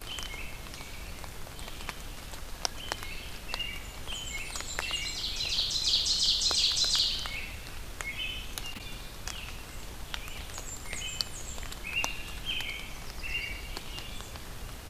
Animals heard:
American Robin, Blackburnian Warbler, Ovenbird, Red-eyed Vireo